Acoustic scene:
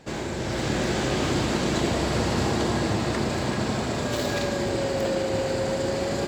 street